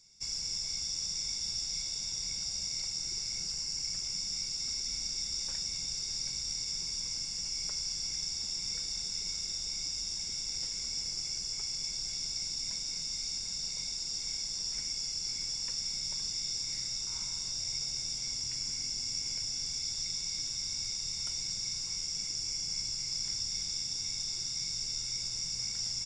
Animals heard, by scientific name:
Boana albopunctata